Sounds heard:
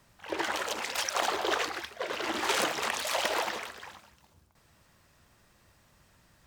splash and splatter, liquid